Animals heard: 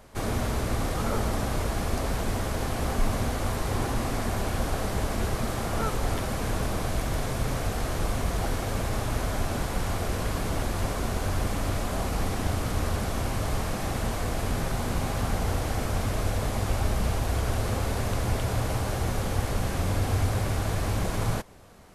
Canada Goose